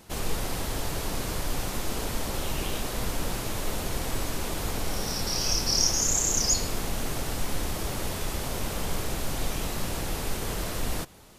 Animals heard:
Northern Parula